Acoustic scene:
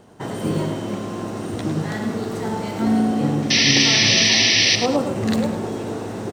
cafe